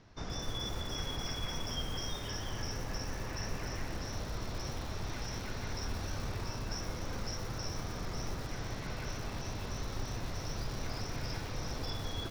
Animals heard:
Amazonian Grosbeak, Buff-breasted Wren, Solitary Black Cacique